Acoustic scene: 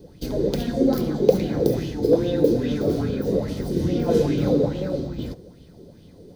crowded indoor